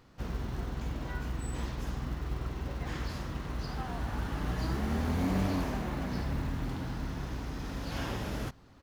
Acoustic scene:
residential area